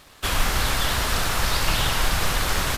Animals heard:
Red-eyed Vireo